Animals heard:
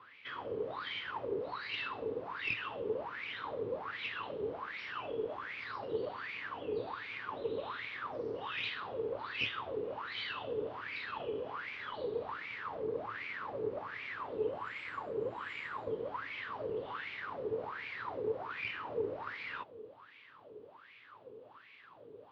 Black-and-white Warbler, Red-eyed Vireo